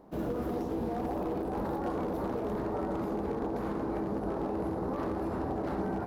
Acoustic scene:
crowded indoor